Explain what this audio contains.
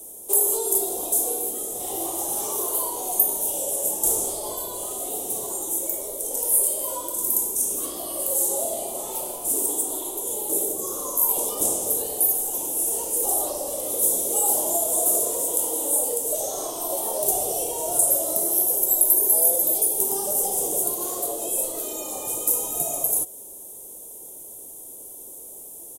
110606 children at school
Crowd of younger pupils (10 to 12 years old)leaving a school building for break in the schoolyard. Zoom H4n
laugh, children, loud, child, crowd